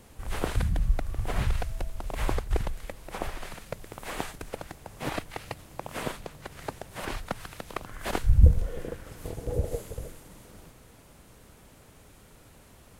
Real steps in the snow
snow, Real, steps